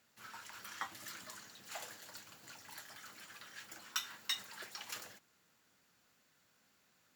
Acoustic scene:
kitchen